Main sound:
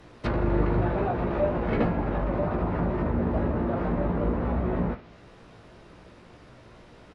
bus